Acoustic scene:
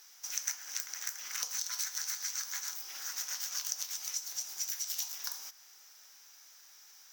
restroom